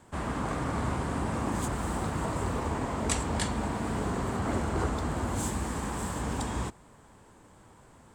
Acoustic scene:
street